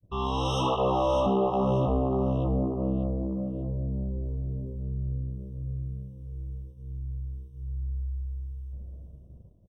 C2 Morph Bass
Recorded with Volca FM and Microbrute, processed with DOD G10 rackmount, Digitech RP80 and Ableton